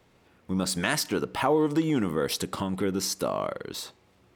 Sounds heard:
male speech and man speaking, speech, human voice